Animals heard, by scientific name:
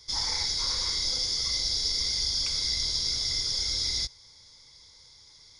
Boana albopunctata